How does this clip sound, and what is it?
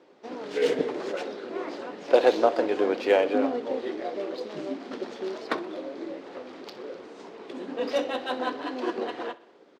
star trek5
A trip to the movies recorded with DS-40 and edited with Wavosaur. Audience ambiance before the movie.